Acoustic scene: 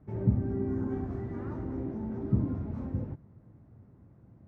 cafe